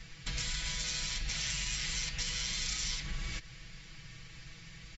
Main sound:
slide rail